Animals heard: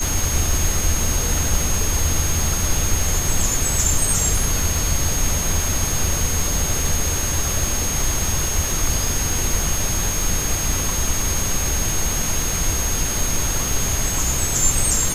Black-throated Green Warbler, Blackburnian Warbler